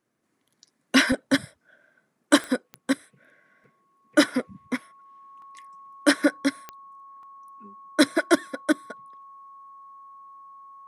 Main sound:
cough